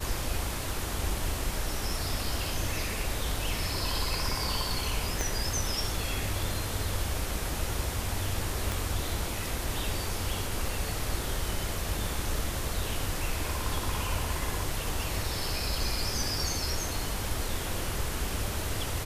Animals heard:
Black-headed Grosbeak, Hermit Thrush, Hermit Warbler, Orange-crowned Warbler